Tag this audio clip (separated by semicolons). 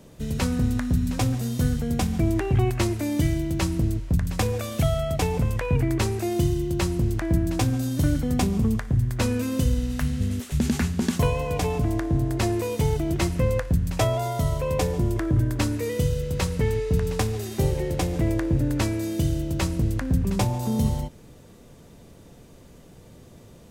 dorian; music; jazz; loop; 150bpm; korgGadget; D